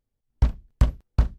Hitting a wooden door.